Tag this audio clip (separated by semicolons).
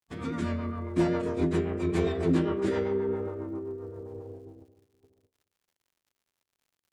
strings; strumming; Guitar